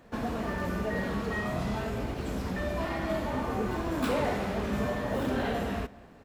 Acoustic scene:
cafe